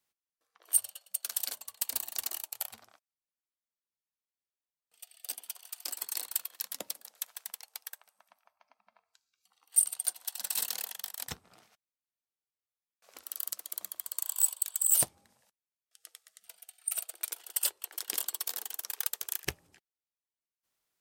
broken umbrella squeaks
It might be useful for tiny robots or other little technical creatures :)